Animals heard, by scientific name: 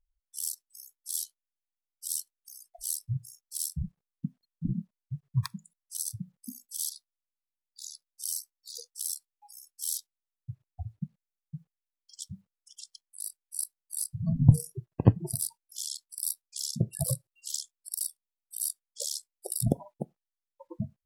Chorthippus brunneus